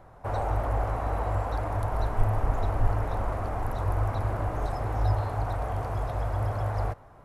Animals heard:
Song Sparrow